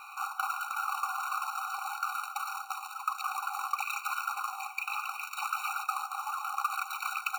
Underwater (small river)
This is a first attempt to record sound underwater, I build a small hydrophone according to the instruction gave us by digifishmusic, I could probably make it better but all considered I'm pleased whit it. The Hydrophone was placed in a small river near where I live, just below the water surface but unfortunately it kept bouncing against the rocks so it's a bit noisy. Enjoy!
bubbling, hydrophone, river, stream, underwater, water